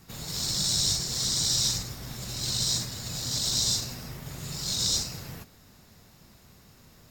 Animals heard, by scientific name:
Neotibicen robinsonianus